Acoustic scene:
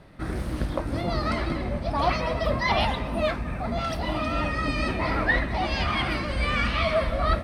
park